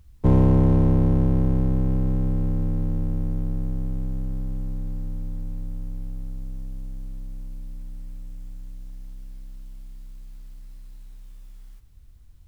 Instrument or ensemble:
fm piano